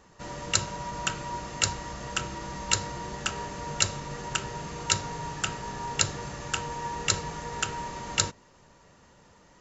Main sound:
valve